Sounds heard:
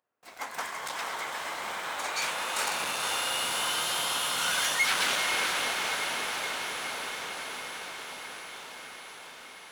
explosion